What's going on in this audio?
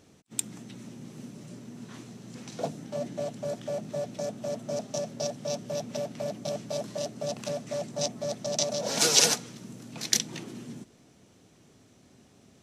Receipt Printing
The local library has a printer whose noise I thought was quite unique. I forgot to record it the first time, so the second time I checked out books I made sure to record it.
There's a little bit of background noise, but it is a public library.
I'd love to hear where it ends up]
ambience, field-recording, library, receipt